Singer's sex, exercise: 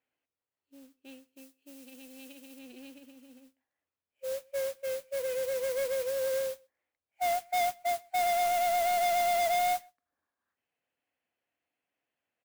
female, long tones